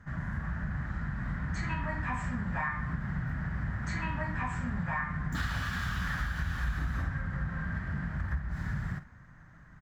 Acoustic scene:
subway